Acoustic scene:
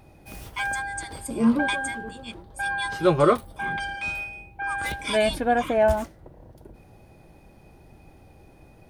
car